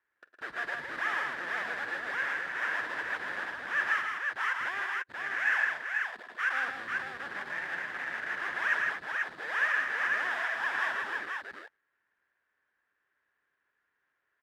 These samples made with AnalogX Scratch freeware.